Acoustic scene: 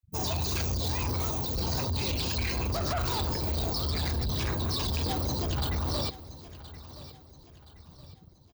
park